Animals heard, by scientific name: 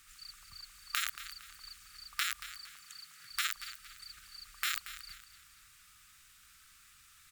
Poecilimon thessalicus